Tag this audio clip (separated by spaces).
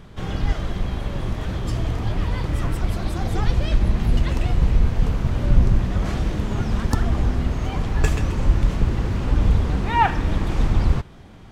ball football soccer sport